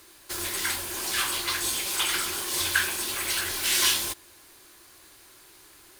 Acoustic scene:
restroom